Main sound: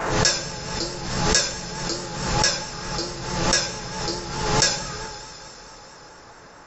valve